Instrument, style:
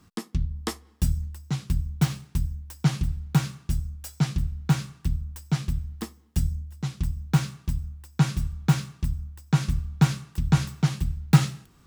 drum kit, latin